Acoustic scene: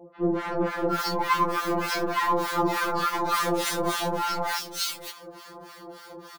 residential area